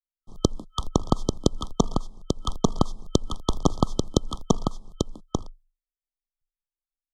Click Beat #1
I arranged this beat out of the clicks and pops from pressing buttons on my mp3 player while it was recording.
beat, glitch, recorder, button, mp3-player, music, pop, click